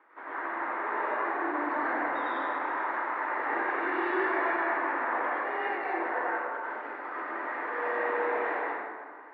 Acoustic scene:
park